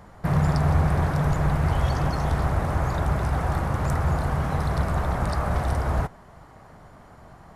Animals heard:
Black-capped Chickadee